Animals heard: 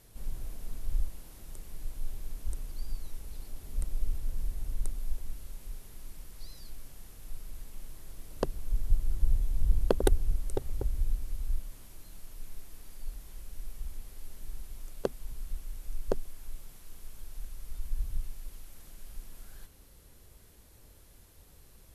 Erckel's Francolin, Hawaii Amakihi